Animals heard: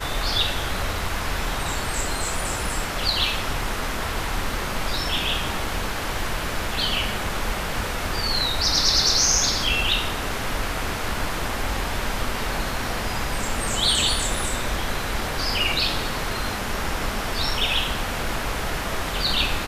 Black-throated Blue Warbler, Blackburnian Warbler, Red-eyed Vireo, Winter Wren